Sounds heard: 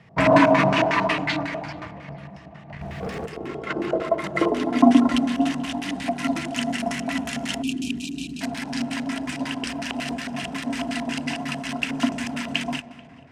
running water, toilet flushing